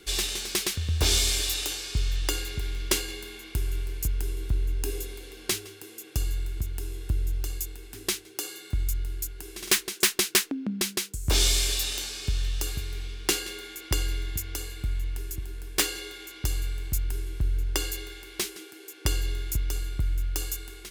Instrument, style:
drum kit, rock